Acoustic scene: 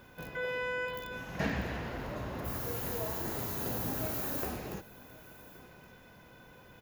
subway station